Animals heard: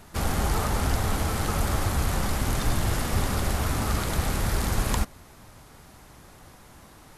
Canada Goose